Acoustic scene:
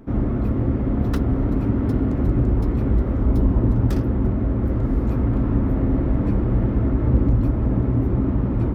car